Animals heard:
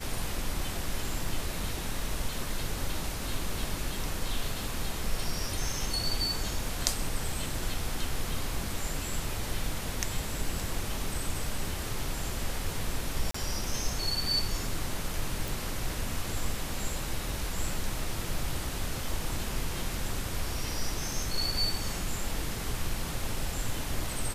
Black-throated Green Warbler, Golden-crowned Kinglet, Red-breasted Nuthatch